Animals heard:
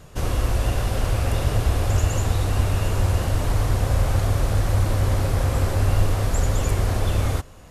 Black-capped Chickadee